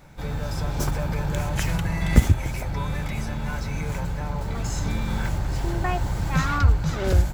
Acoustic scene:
car